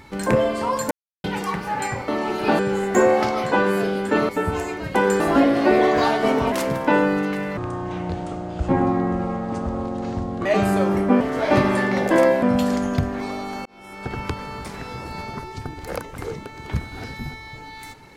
Primary school orchestra tuning up before their Christmas concert. You can hear violins, drums, saxaphone etc and the music teacher (English accent) telling them what to do. The piano comes in about half way through and gently starts to play O Come All Ye Faithful